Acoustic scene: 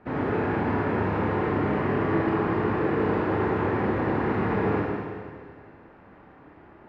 subway station